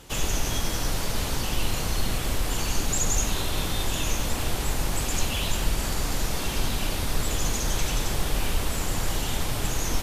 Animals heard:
Black-capped Chickadee, Red-eyed Vireo